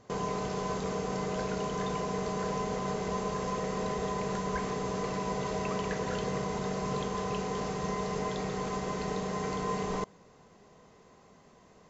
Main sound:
pump